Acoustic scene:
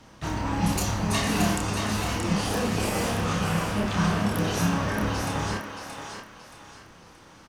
restaurant